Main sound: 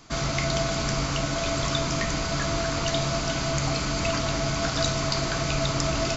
pump